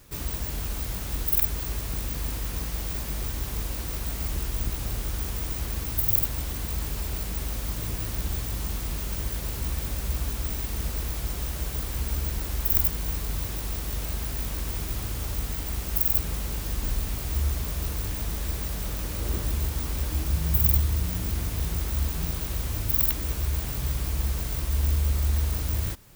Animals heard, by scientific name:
Pachytrachis gracilis